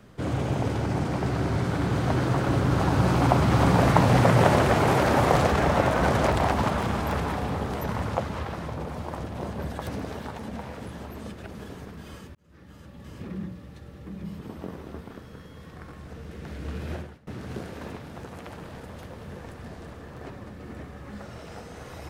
truck pickup pull up slow, reverse, and stop on gravel